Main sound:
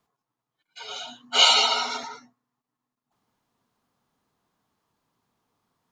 sigh